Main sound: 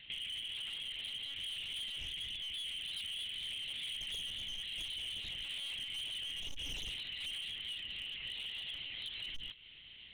bird chirp